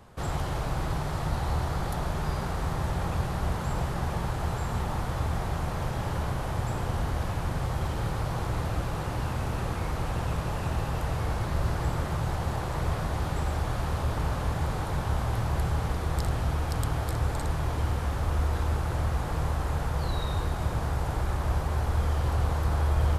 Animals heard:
Black-capped Chickadee, Red-winged Blackbird